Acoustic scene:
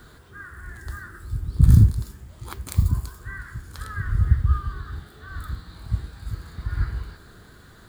park